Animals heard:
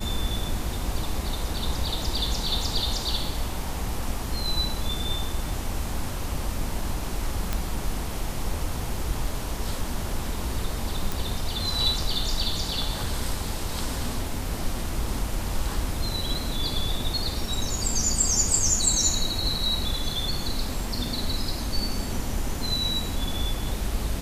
Black-and-white Warbler, Black-capped Chickadee, Ovenbird, Winter Wren